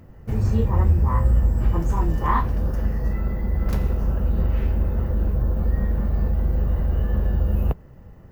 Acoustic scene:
bus